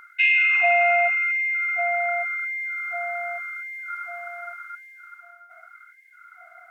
One of a pack of sounds, recorded in an abandoned industrial complex.
Recorded with a Zoom H2.
percussive, high-quality, metal, city, percussion, metallic, field-recording, clean, urban, industrial